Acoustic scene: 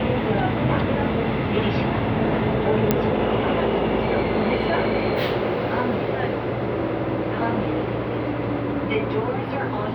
subway